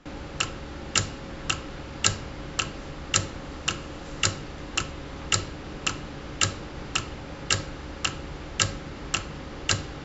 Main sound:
valve